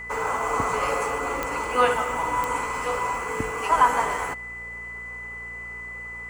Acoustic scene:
subway station